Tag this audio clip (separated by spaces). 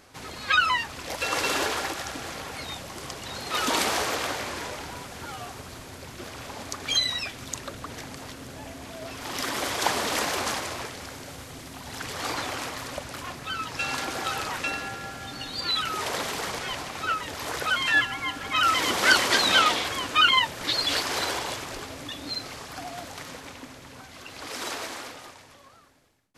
buoy horn ocean remix seagulls waves